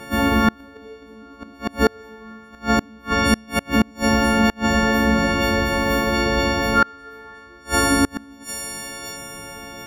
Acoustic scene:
subway station